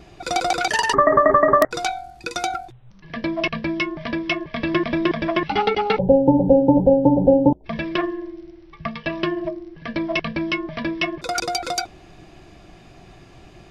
When you listen to this sound, remember that the instrument consists of a empty Heineken beer can, on which I tied four rubber strings of the kind you find in all kindergartens, on office's desks and in mothers's kitchen drawers. Not bad, isn't it ! I have no proffessional mixer board and exclusive synthesizer, soI have to use all sorts of stuff like empty bottles, tin cans, wine glasses, metal tubes, maculated stuff of all sorts, paper rolls, metal strings....anything. My wife pretend not knowing me when we are shopping, because I ping with my car keys on everything to see if there is a useful sound. I envy those who have all sorts of electronic stuff.
beer, rubber, can, strings